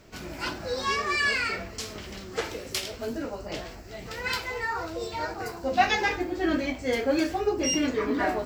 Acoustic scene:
crowded indoor